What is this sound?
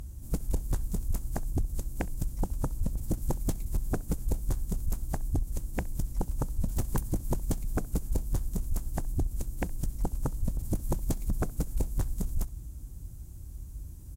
wingflap fast-2
Simulated wing flaps of a bird or other creature created by waving a heavy bath towel and then speeding it up and adding a bit of EQ. Recorded with a Sterling Audio ST51 condenser mic.
bird, flapping, flying, simulated, wing-flaps, wings